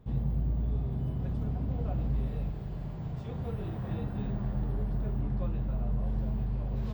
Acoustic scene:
bus